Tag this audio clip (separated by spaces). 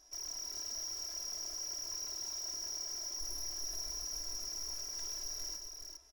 afternoon atmosphere BG brazilian cricket film FX light movie sunny Tascam-HD-P2 wind